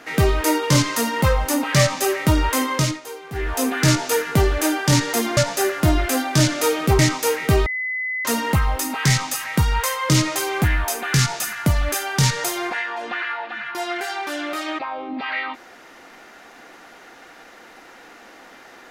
Guitar with beat 4 was made on groovepad.
It would be awesome if you could tell me if you use this sound for anything (you don't have to of course). :D